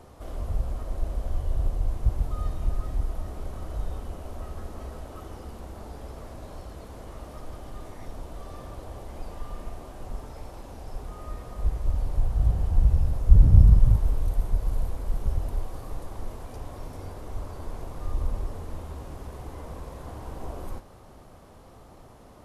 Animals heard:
Canada Goose